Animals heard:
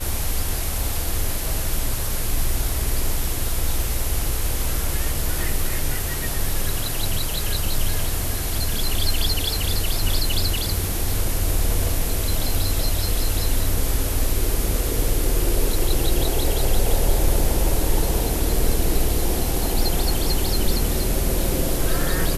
Erckel's Francolin, Hawaii Amakihi